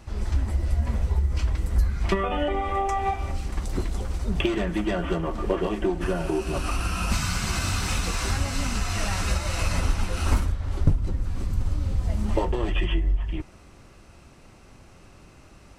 the first Underground (Capital of Hungary) 2
This record sounds are the first underground of Europe. (Hungary, Budapest)